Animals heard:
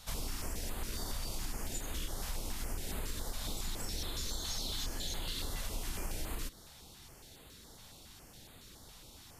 Black-capped Chickadee, Black-throated Green Warbler, Hermit Thrush, Ovenbird